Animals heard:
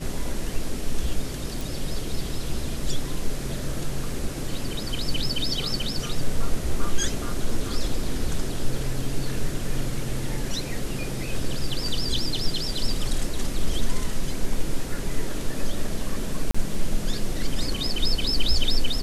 Hawaii Amakihi